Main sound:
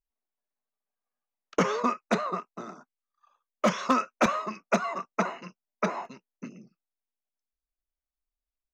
cough